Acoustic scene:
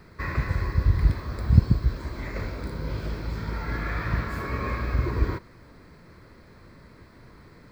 residential area